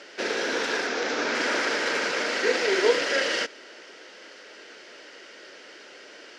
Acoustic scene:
residential area